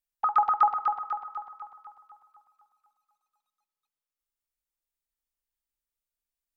Polite Warning Tone
Could be an innocent ringtone... or maybe something more sinister - an alarm or warning of some kind.
ring, spot-fx, radar-return, effect, sound-design, fx